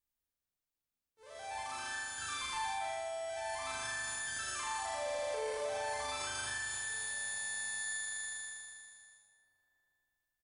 Logotype, Nostalgic
nostalgic, logotype, intro, Freesound15Years, documentary, game, logo, outro, outroduction, introduction